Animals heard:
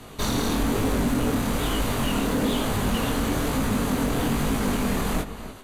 MacGillivray's Warbler, Western Tanager